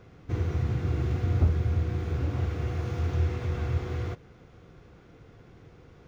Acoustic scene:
subway